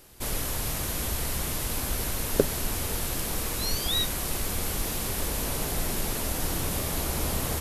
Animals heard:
Hawaii Amakihi